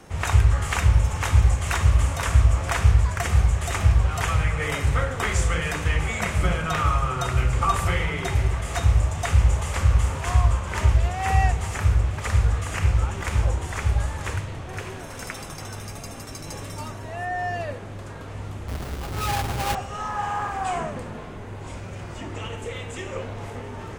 This begins in the middle of a rally with the crowd clapping in time. This is followed by a local dairy promotion, featuring a cow. There is the announcement of the next batter, then comes a segment from a comedy film on video. There are more announcements.